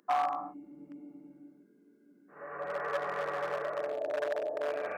metasynth dark breath 02 loop
Darkly entrancing Metasynth loop. Sorry, it starts in the middle of the loop...
Breathy pad with creepy undertones.
~leaf
trance, ambience, dark, metasynth, loop, atmosphere, horror, synthesized, pad, breath